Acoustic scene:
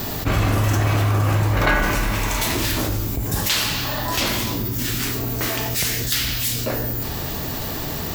elevator